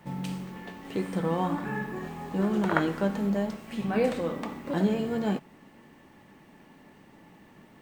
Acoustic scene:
cafe